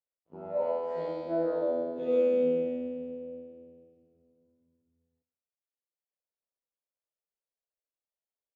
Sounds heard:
speech synthesizer, speech, human voice